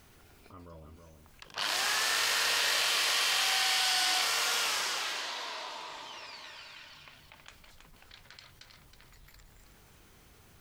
electric drill recorded fairly close